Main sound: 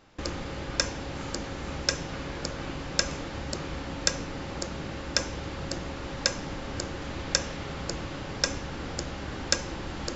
valve